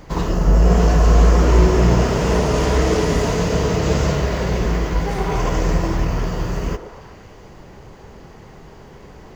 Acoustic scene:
residential area